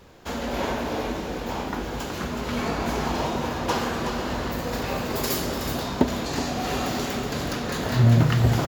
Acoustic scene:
restaurant